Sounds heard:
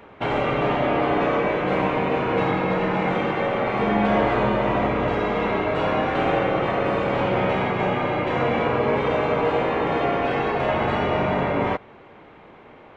church bell, bell